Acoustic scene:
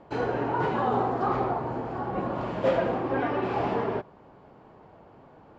cafe